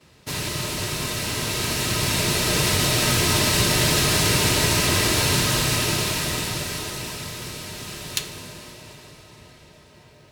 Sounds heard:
mechanical fan, mechanisms